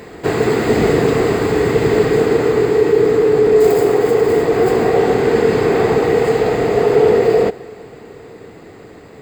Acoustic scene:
subway